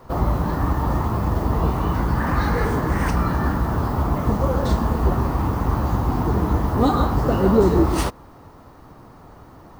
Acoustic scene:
park